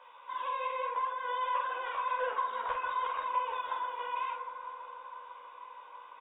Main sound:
mosquito